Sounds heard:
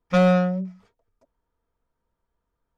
wind instrument and woodwind instrument, musical instrument, music